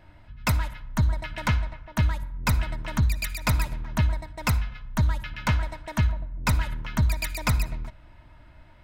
120bpm Loop P104
Processed acid-loop 120 bpm with drums and human voice